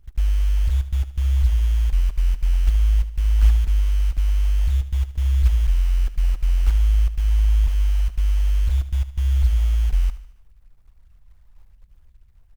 Roots rasta reggae